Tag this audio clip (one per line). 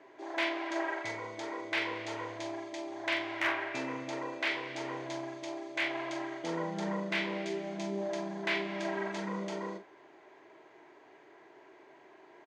Philosophical
indiedev
Thoughtful
indiegamedev
games
game
videogames
gamedeveloping
gamedev
music-loop
sfx
gaming
loop
video-game
Puzzle
music
videogame